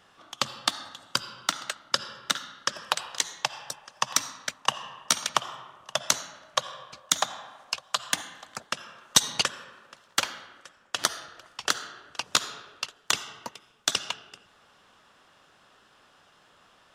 Mining with Pick Axe in a group
The sound has been taken from a man mining a rock. I then reproduced the same sound another couple of times, added effects to it and the result is like a group of people mining.
pickaxe, mine, mining